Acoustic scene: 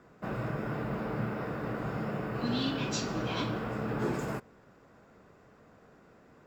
elevator